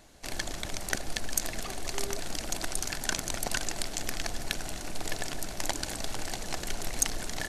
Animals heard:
Hawaiian Petrel